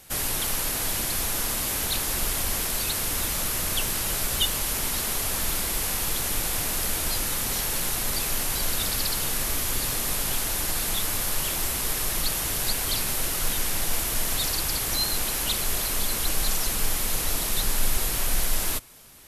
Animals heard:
Hawaii Amakihi, House Finch, Warbling White-eye